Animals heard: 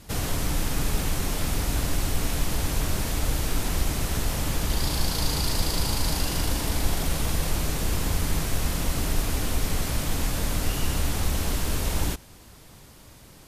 Red Squirrel